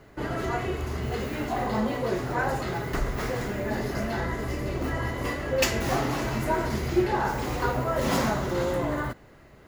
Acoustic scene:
cafe